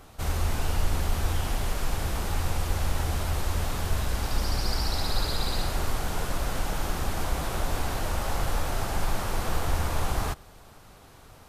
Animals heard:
Pine Warbler